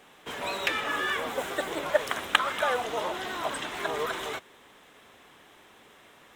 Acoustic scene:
park